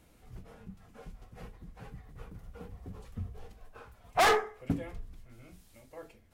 dog on stairs
A cartoonish sound of feet scrambling or pattering at a fast run. Could also be used for a tumbling sound. Was created by having a medium-sized dog chase a tennis ball down a flight of stairs.
tumble, tumbling, dog, feet